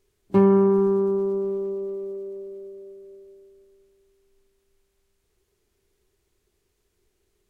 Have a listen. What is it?
G open string
open G string on a nylon strung guitar.